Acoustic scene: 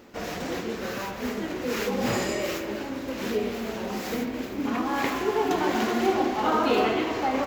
crowded indoor